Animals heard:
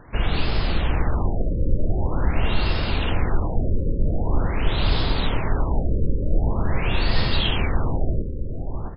Eastern Wood pewee, Hermit Thrush, Ovenbird, Scarlet Tanager